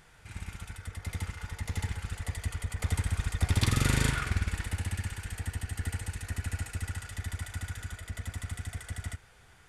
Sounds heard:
motor vehicle (road), vehicle